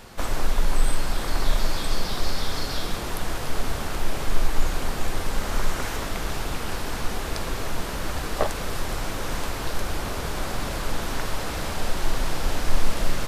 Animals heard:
Brown Creeper, Ovenbird